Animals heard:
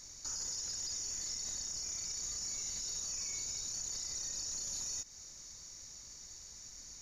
Black-faced Antthrush, Gray Antwren, Gray-fronted Dove, Hauxwell's Thrush, Thrush-like Wren